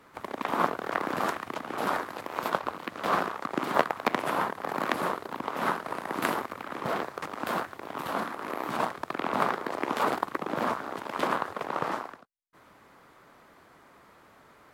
Steps In Snow 2 - Schritte Im Schnee 2
Steps on icy snow, very crunchy.
Sounds also very interesting using a flanger :)